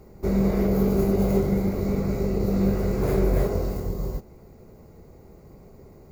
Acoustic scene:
elevator